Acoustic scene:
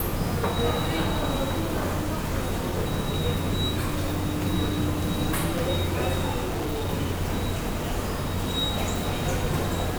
subway station